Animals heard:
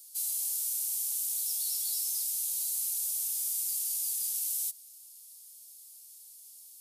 Hermit Thrush, Magnolia Warbler, Yellow-rumped Warbler